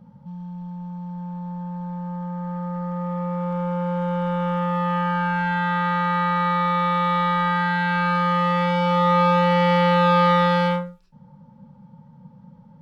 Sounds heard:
wind instrument and woodwind instrument, musical instrument, music